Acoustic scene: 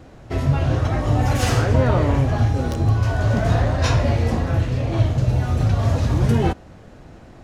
restaurant